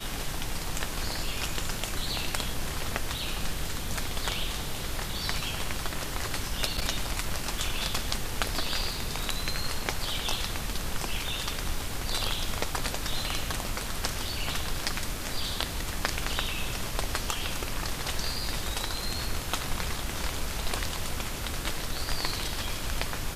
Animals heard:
Eastern Wood pewee, Red-eyed Vireo